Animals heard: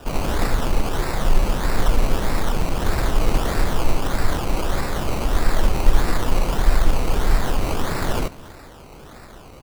Western Tanager